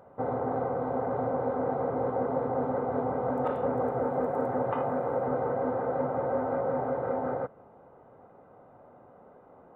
Creative Sounddesigns and Soundscapes made of my own Samples.
Sounds were manipulated and combined in very different ways.
Enjoy :)
Ambient, Artificial, Atmospheric, Drone, FX, Sci-Fi, Sounddesign, Sound-Effect, Soundscape, Space